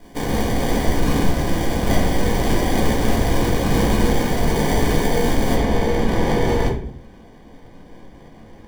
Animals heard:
Amazonian Motmot